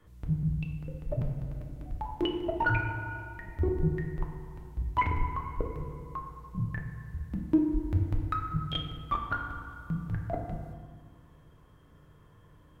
Sine Noise Droplets
designed from my emx-1. inspired by richard maxfield.
drops, synth, emx-1, noise, detune, bpm, sci-fi, droplets, 73, hardware, sine